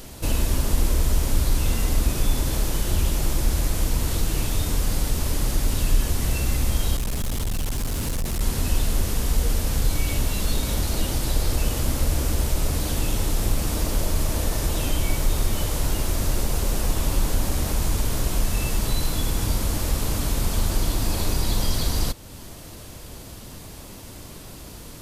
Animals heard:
Hermit Thrush, Ovenbird, Red-eyed Vireo